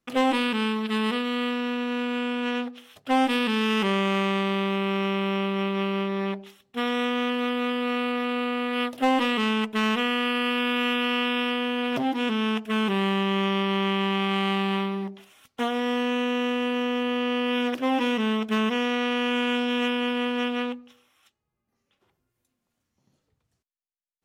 fiddling sop 1
my sax player friend played a few things for me and so i sampled parts of them (fairly long parts) to share.
used a sm57 about 3 inches away from the barrel
saxophone, soprano, fiddling